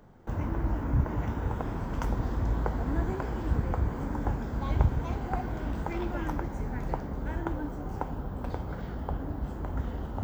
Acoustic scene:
residential area